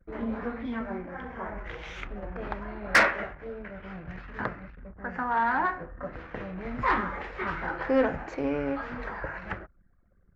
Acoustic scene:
crowded indoor